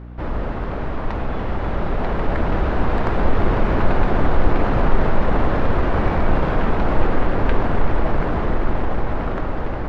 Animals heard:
Hermit Thrush